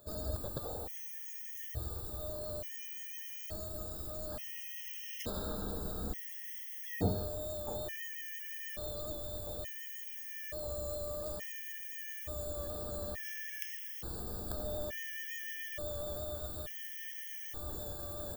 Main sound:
mosquito